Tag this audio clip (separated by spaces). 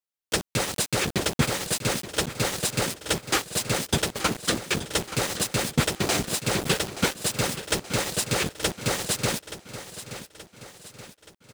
Heavy Loop Top